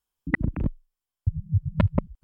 YP 120bpm Plague Beat A07
Add spice to your grooves with some dirty, rhythmic, data noise. 1 bar of 4 beats - recorded dry, for you to add your own delay and other effects.
No. 7 in a set of 12.
120-bpm, 120bpm, 1-bar, 4-beat, beat, dance, data, digital, drum, drum-loop, drum-pattern, drums, electronic, glitch, glitchcore, glitchy, idm, loop, minimal, minimalist, noise, percs, percussion, percussion-loop, percussive, rhythm, rhythmic, up-tempo, uptempo, urban